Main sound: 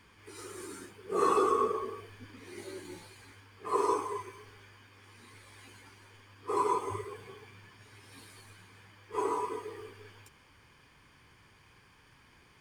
sigh